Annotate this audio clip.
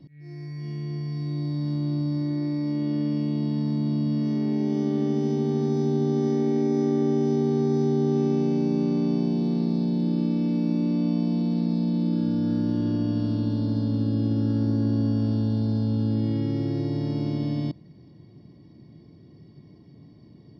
i wrote a short piece for piano and then while messing in fl studio dx10 i increased attack decay and release parameters and it came out like this
ambiance, dark, effect, mystery, sound, suspense